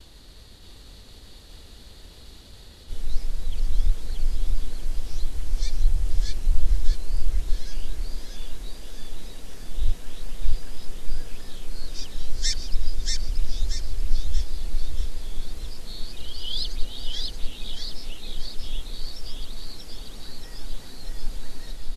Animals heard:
Eurasian Skylark, Hawaii Amakihi